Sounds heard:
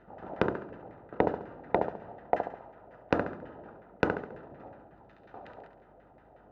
fireworks, explosion